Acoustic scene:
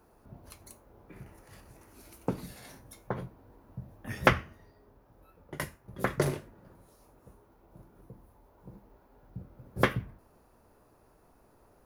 kitchen